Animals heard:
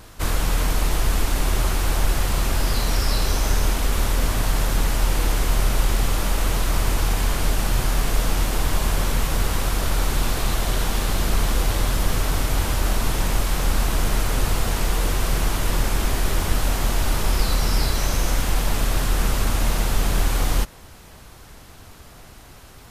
Black-throated Blue Warbler, Ovenbird